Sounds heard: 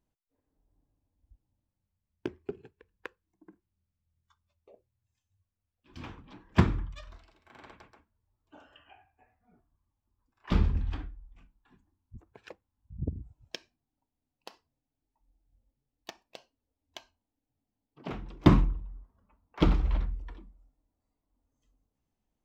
door open close, light switch